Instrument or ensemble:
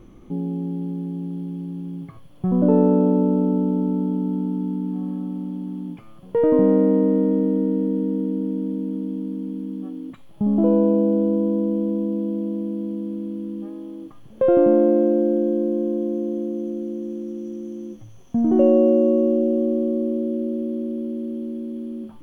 electric guitar